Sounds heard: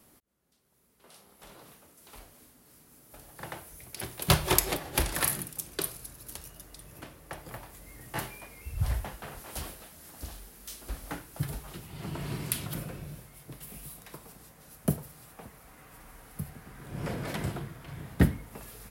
footsteps, wardrobe drawer open close, window open close